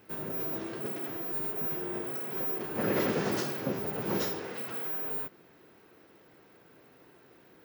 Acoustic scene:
bus